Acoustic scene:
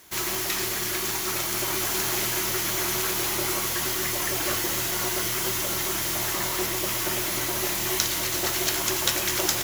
restroom